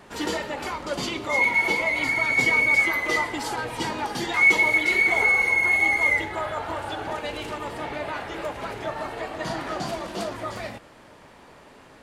marcha de las putas y maracas 06 - ambiente general
Conversaciones de la gente se adornan con un rap subversivo.
marcha, silvestri, leonor, protest, street, gritos, protesta, crowd, rap, calle, santiago, chile, maracas, putas